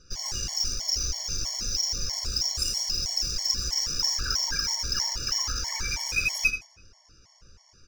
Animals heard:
Barred Forest-Falcon, Thrush-like Wren